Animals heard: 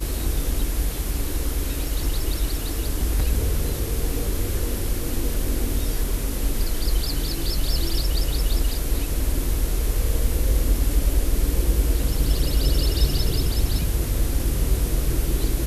Hawaii Amakihi